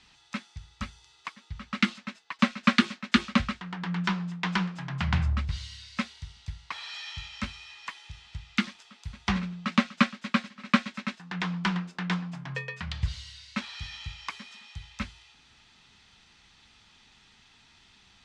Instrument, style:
drum kit, latin